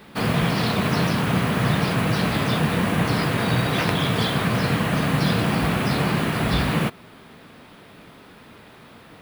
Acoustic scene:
park